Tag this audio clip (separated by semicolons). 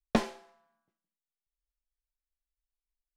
13x3; c720; drum; fuzzy; josephson; multi; sample; snare; tama; velocity